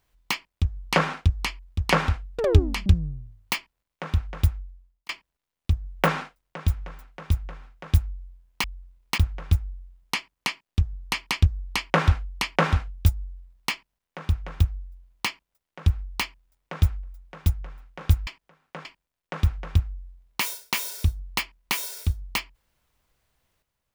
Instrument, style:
drum kit, hiphop